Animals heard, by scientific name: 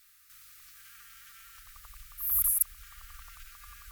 Poecilimon sanctipauli